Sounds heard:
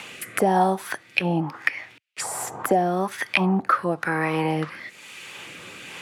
female speech and woman speaking, speech, human voice